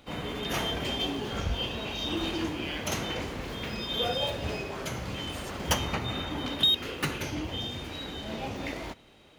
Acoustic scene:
subway station